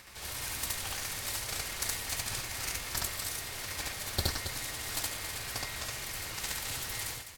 Even more rain!